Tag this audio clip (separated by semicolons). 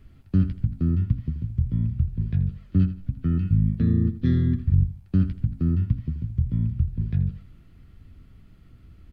Compressor; Fretless; Funk-Bass; Loop-Bass